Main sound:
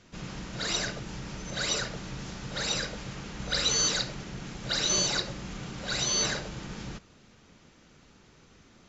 slide rail